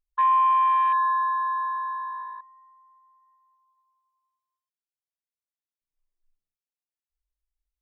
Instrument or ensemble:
hand chimes